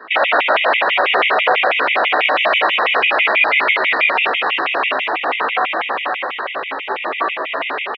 Football-match Cheering Large-crowd Ambience .stereo
Loud cheer at the start and falls quickly
Recording of the football game at Wimbledon Stadium, sitting in the upper stands, the cheering crowd is rather distant leading to some losses high frequencies
Recorded in stereo with spaced A/B Omni
cheers, crowd, fans, football, game, match, shouting, soccer